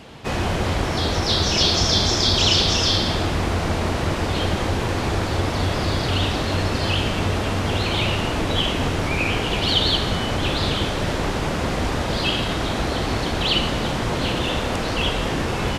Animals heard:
Eastern Wood pewee, Ovenbird, Red-eyed Vireo, Scarlet Tanager